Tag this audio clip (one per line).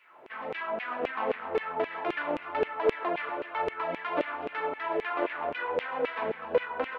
bass
electro
synth